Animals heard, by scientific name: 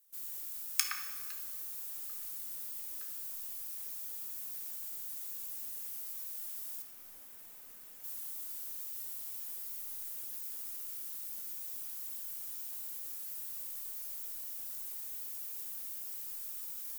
Odontura aspericauda